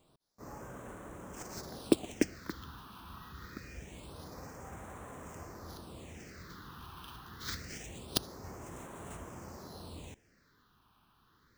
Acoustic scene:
park